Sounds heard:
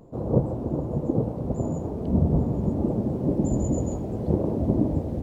thunder, thunderstorm